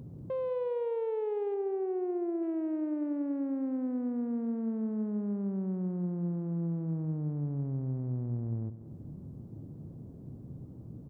The term, "Pyew!" does not refer to a funky smell. It's a crude way of referring to the sound of a single shot of a ray gun or laser weapon. This is a very long sound effect that beginnings with the highest possible squealing "Pyew!" and very slowly descends to the lowest depths. What you can do with it is limited only to your imagination and creativity.
Every effort has been made to eliminate/reduce hum and distortion (unless intentionally noted).